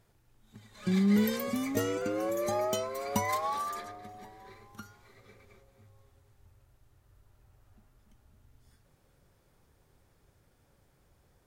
Horror Guitar. Confusion.